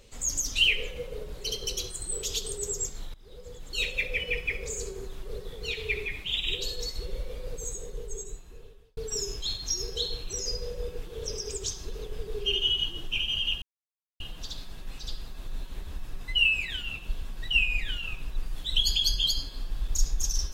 blackbird wood pigeon
A blackbird sings in my garden in the long hot English summer of 2006. A wood pigeon can be heard in the background. Minidisc recording.
pigeon, birdsong, atmosphere, wood, bird, ambience, blackbird, field-recording